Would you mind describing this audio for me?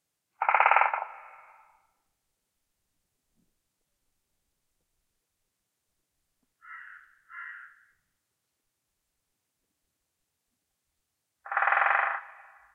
Woodpeckers Pecking 4
A stereo field-recording of one (possibly two)Woodpecker drumming a telephone pole. Rode NT-4 > FEL battery pre-amp > Zoom H2 line in.
dendrocops-major, drum, drumming, field-recording, pecking, pole, resonance, stereo, tree, wood, woodpecker, woodpeckers, xy